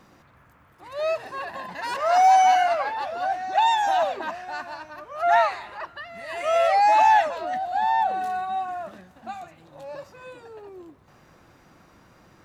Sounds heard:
cheering, human group actions